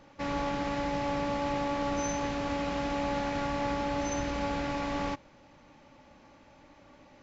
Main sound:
fan